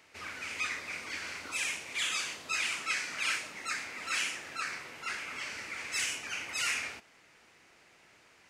Birds In The Forest.
bird birdsong nature field-recording forest spring birds ambience ambiance ambient sounds forest summer general-noise insects atmosphere soundscape background-sound atmos atmo background
Album: Nature Sound Of Scotland
soundscape, field-recording, insects, bird, forest, atmo, general-noise, nature, ambient, ambience, spring, background-sound, birdsong, birds, atmos, atmosphere, sounds, summer, ambiance, background